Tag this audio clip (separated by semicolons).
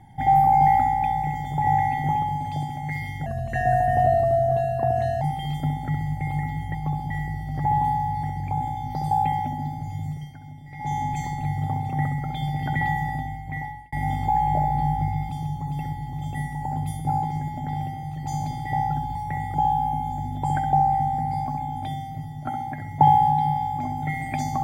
bells; ding; ring; stereo; water; windchime